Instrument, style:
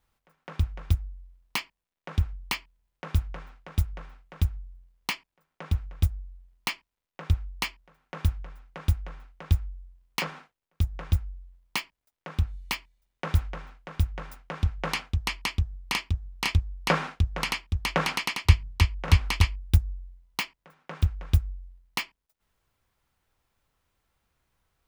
drum kit, hiphop